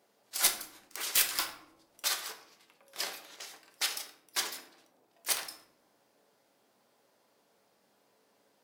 cutting paper
sound, intermediate, class